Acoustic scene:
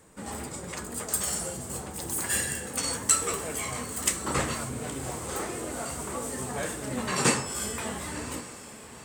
restaurant